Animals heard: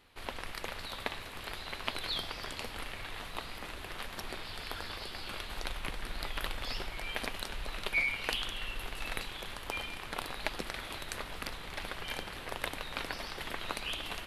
Hawaii Akepa, Hawaii Creeper, Iiwi